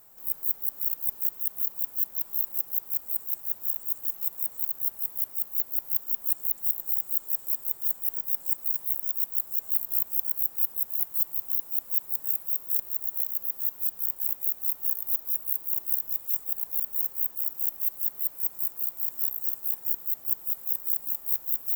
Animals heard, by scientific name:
Arcyptera fusca